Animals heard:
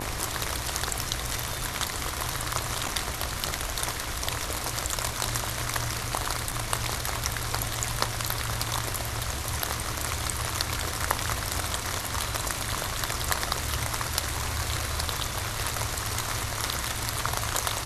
Black-capped Chickadee